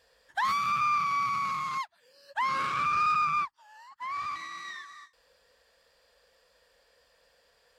Girl Screaming
Young woman screaming as loud as possible
agony, scary, Woman, yell